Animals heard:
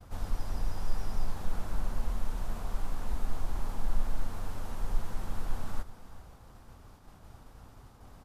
Yellow-rumped Warbler